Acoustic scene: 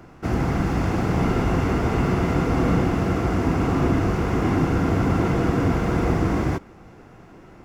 subway